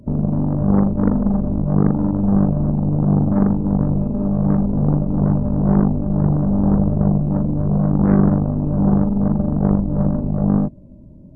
alien sky
A long dark dynamic ambient soundscape. This simple track is suitable for using as an ambient soundtrack to a video or a game.
waiting, ambient, free, soundtrack, catastrophy, soundscape, ambience, long, slow, wind, theme, dynamic, creepy, alien, broken, drone, sad, scary, dark, sky, wait, atmosphere, atmospheric, music